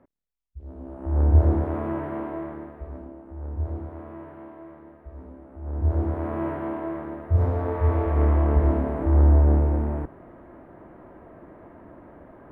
Horribly distorted horn sound
horn, processed, gloomy